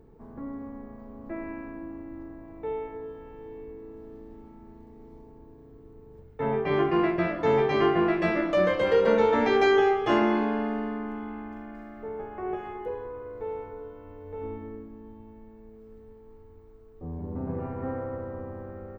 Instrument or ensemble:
solo piano